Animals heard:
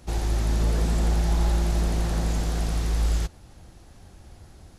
unidentified bird